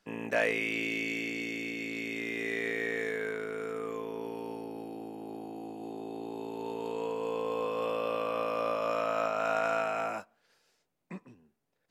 Assortment of Tuvan-esque throat singing and loop opportunities - all done with my vocals, no processing.
singing, detroit